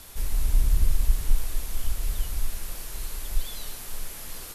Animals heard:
Eurasian Skylark, Hawaii Amakihi